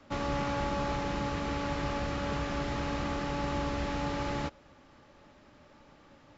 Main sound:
fan